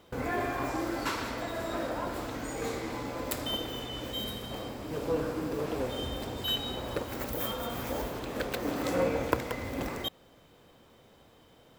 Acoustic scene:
subway station